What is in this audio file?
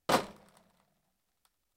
Beercrate being moved
beer, bottle, crate, glass